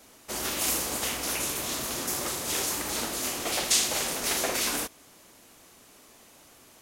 Large drops of rain falling into puddles on the ground. Recorded with a Tascam DR100 recorder. Processed in Audacity (high-pass and noise reduction).
drops, puddles, rain